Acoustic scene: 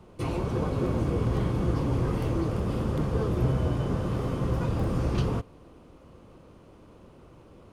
subway